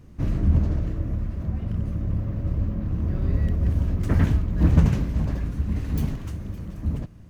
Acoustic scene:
bus